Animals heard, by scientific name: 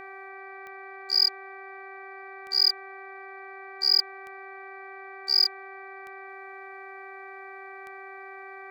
Gryllus assimilis